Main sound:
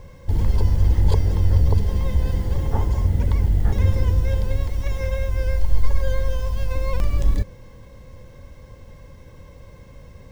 mosquito